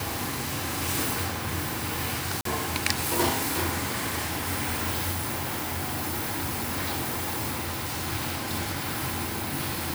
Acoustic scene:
restaurant